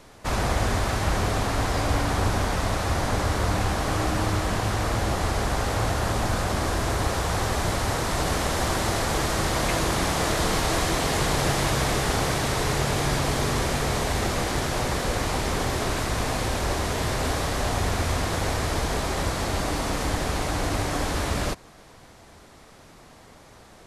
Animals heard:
Red-winged Blackbird